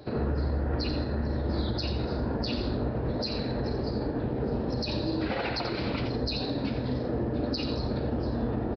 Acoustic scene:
residential area